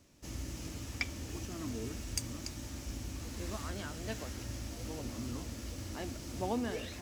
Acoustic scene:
crowded indoor